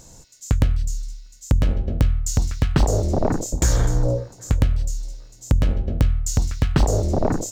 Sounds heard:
drum kit, percussion, musical instrument, music